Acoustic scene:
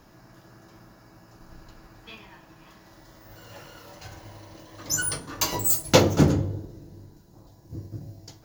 elevator